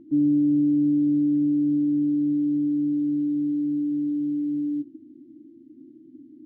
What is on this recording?
Dist sng D 4th str
D (4th) string.
guitar-notes, single-notes, distorted, guitar, distorted-guitar, distortion